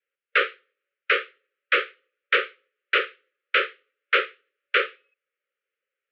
GUNRif M1 GARAND GUNSHOT MP
Field recording of an M1 Garand being shot in a small room. This sound was recorded at On Target in Kalamazoo, MI.